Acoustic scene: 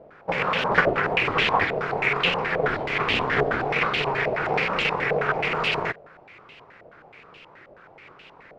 restroom